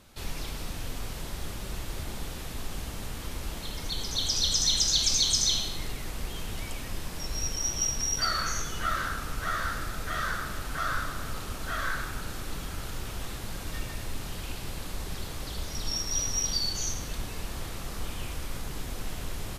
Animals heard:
American Crow, Black-throated Green Warbler, Ovenbird, Red-eyed Vireo, Rose-breasted Grosbeak, Wood Thrush